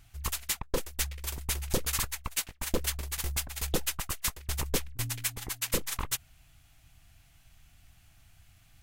A four bar four on the floor electronic drumloop at 120 BPM created with the Aerobic ensemble within Reaktor 5 from Native Instruments. Experimental and broken electro loop. Normalised and mastered using several plugins within Cubase SX.